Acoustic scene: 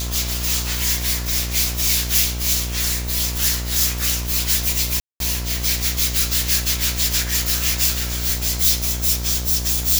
restroom